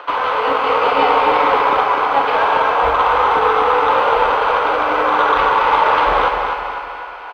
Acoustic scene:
subway station